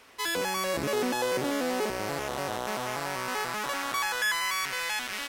Created and formatted for use in the Make Noise Morphagene by Jake Pugh.
Korg MS-20 Mini sequenced duophonically with the Korg SQ-1 sequencer, high-pass filtered.